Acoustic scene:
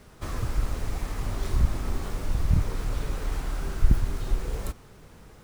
park